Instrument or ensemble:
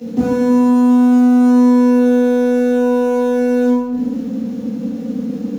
bass tuba